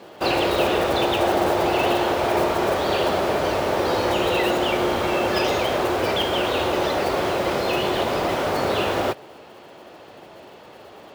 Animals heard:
unidentified bird